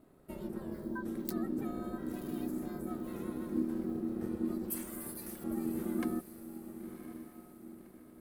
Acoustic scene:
car